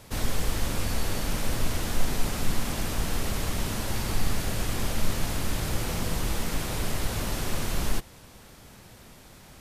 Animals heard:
Black-throated Green Warbler